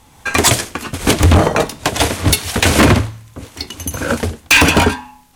Rummaging in closet
clatter, objects, random, rumble, rummage